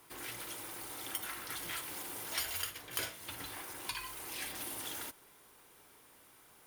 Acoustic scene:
kitchen